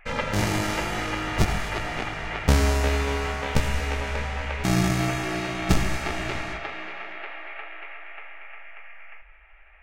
A loop of distorted stabs with some delay and reverb
processed, distortion